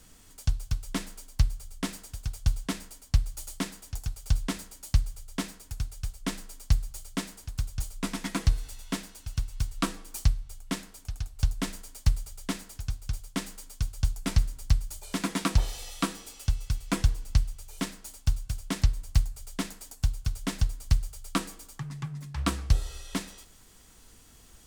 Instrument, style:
drum kit, rock